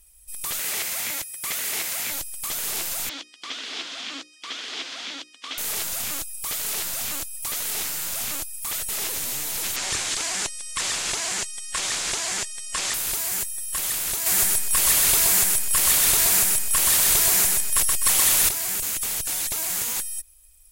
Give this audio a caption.
DIGITAL GLITCH
Home-made accidental glitch made by rendering on editing software whilst messing with the source file. DON'T TRY THIS AT HOME